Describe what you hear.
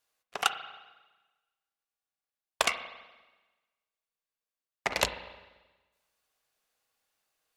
phone pickup hangup
recorded with Sony PCM-D50, Tascam DAP1 DAT with AT835 stereo mic, or Zoom H2